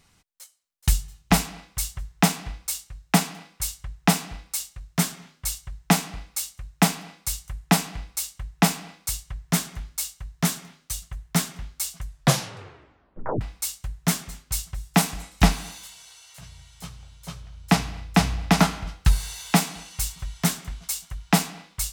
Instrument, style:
drum kit, pop